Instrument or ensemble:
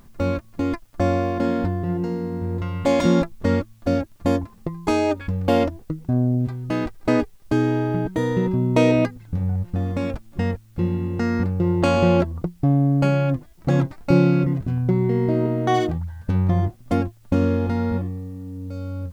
acoustic guitar